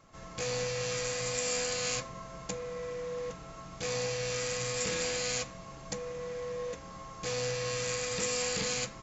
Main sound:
slide rail